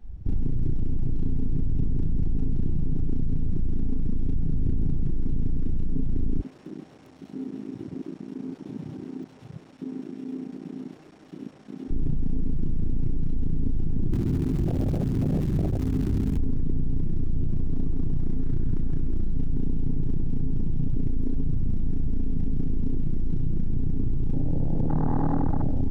tape emission 5
processed drum machine and vocal recording through a modified sony tcm-200dv cassette recorder